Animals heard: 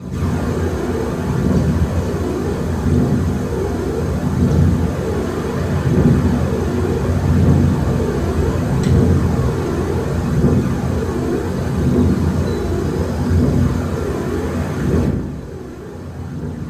Winter Wren